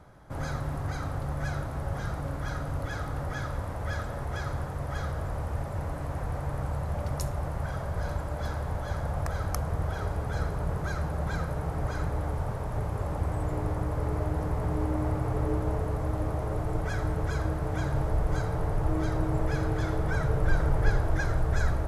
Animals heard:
American Crow